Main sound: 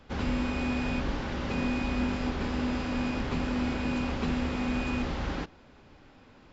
slide rail